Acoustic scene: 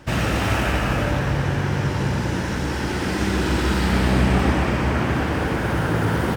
street